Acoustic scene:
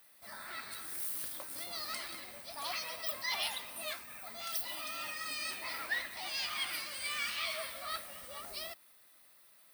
park